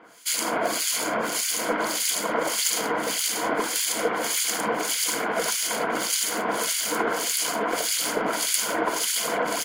All in pack recorded today 3/29/14 on the Cataract Trail on Mt. Tam Marin County, CA USA, after a good rain. Low pass engaged. Otherwise untouched, no edits, no FX.